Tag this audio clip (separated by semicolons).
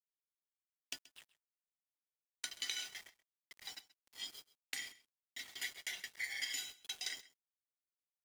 Dish; Crashing